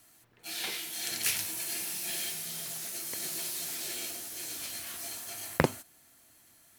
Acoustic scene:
restroom